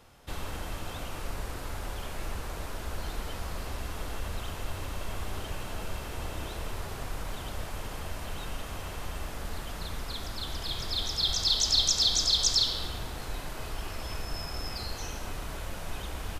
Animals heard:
Black-throated Green Warbler, Ovenbird, Red-eyed Vireo, White-breasted Nuthatch